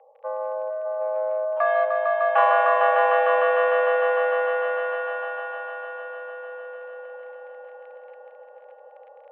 guitar riff 3
jazzy, groovie, acid, pattern, fusion, funk, guitar, lines, jazz